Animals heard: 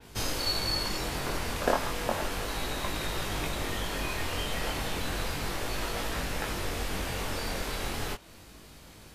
Black-throated Green Warbler, Hermit Thrush, Winter Wren